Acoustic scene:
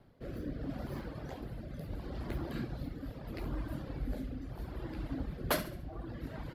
subway station